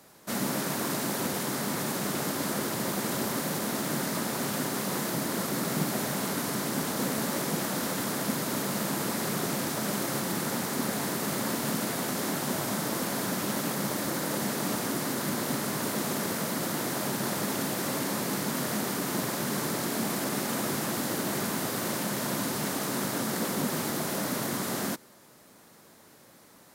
Heavy waterfall sound from Fairmount Park in Philadelphia. I recorded from several angles and then mixed them into one stereo recording, trying to bring out some of the odd sounds under the general white noise. Loops.
field-recording, water, waterfall, white-noise